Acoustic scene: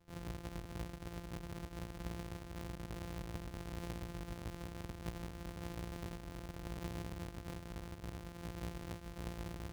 crowded indoor